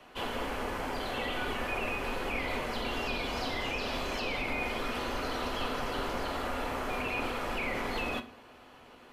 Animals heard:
American Robin, Ovenbird, Red-eyed Vireo, Wood Thrush